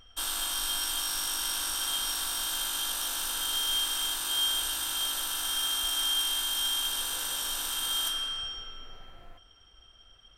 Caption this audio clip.
8 School bell
school bell ringing
bell, ringing, school